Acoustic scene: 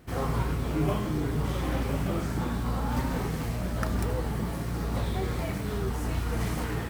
cafe